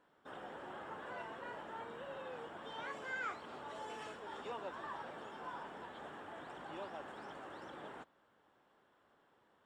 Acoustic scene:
park